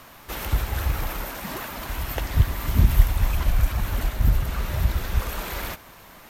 Windy lake, small waves crashing on shore
lake, summer-night-lake, summer, water, windy-lake, Waves